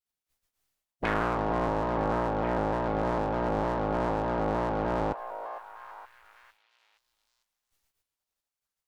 SW-PB-bass1-A1
This is the first of five multi-sampled Little Phatty's bass sounds.